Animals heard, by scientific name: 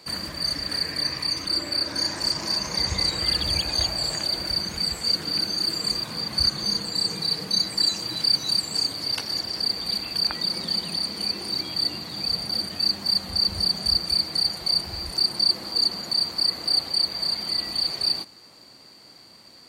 Gryllus campestris